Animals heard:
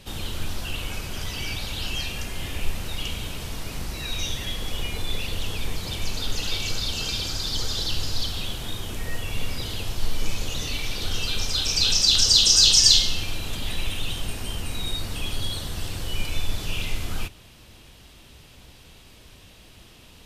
American Crow, American Robin, Black-capped Chickadee, Chestnut-sided Warbler, Ovenbird, Red-eyed Vireo, Veery, Wood Thrush